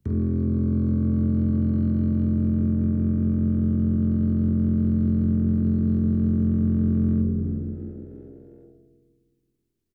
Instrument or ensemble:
contrabass